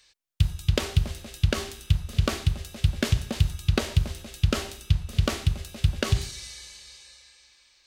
DayvFunk with Ride
this is a funky old-school breakbeat inspired by the amen break and other such beats. Created with Reason 4.0 and the Reason Drumkits 2.0. this is the version with the ride instead of the hihat.
amen, breakbeat, drumnbass, funky, jungle, old-school